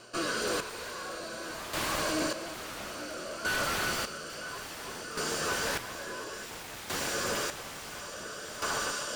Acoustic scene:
restaurant